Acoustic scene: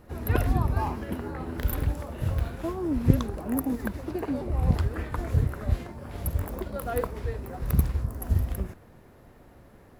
park